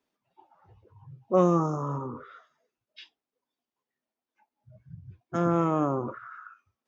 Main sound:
sigh